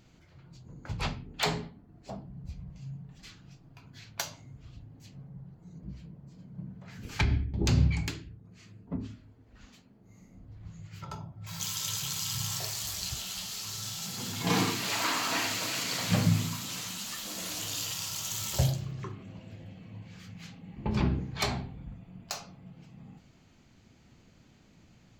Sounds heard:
door open close, light switch, running water, toilet flushing